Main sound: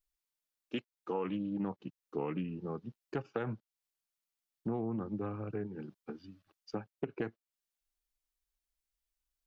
sigh